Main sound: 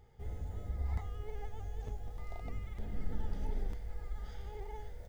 mosquito